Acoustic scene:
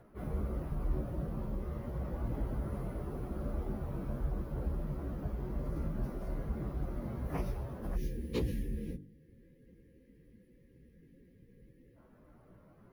elevator